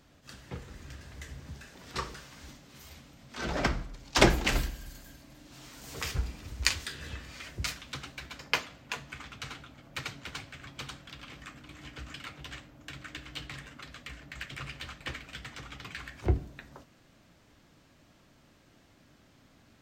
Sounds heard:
keyboard typing, window open close